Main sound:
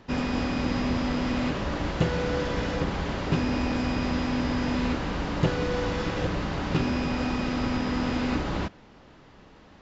slide rail